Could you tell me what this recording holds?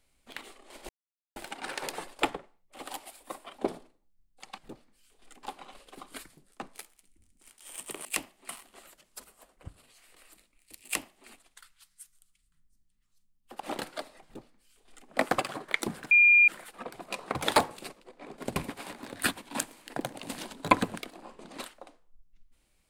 cardboardbox tearing
Tearing, stretching, wrapping carboard boxes
box, foley, paper, rustle, scratch, sounddesign